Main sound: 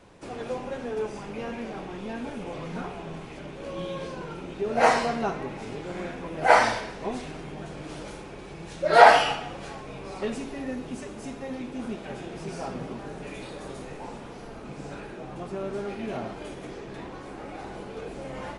cough